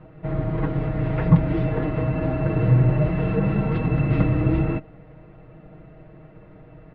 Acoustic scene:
subway